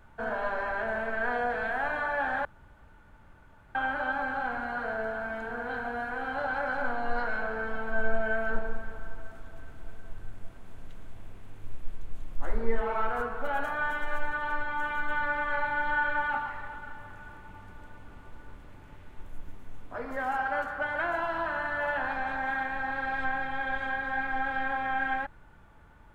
muezzin 5am windy
Another call to prayer. 5am on a windy day, different recording position than last time.
binaural, islam, muslim, arab, muezzin, call-to-prayer, mosque, field-recording